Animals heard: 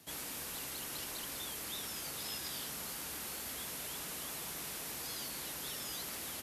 Eurasian Skylark, Hawaii Amakihi